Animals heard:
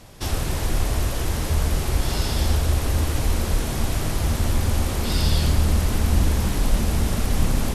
Gray Catbird